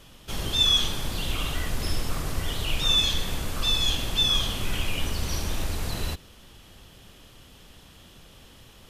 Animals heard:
American Crow, Blue Jay, Red-eyed Vireo